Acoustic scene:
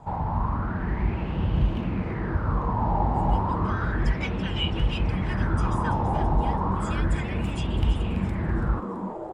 car